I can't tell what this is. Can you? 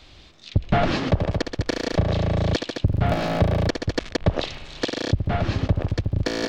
Here is a 3-bar loop at 105 beats per minute. It was created with little parts of field recordings.
glitch, beat, percussion, field-recording, loop